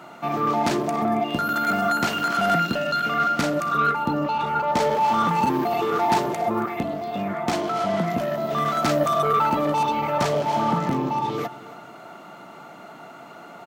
Arturia Minibrute + Korg M3 + Drums
88 BPM